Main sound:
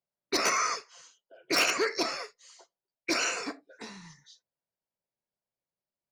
cough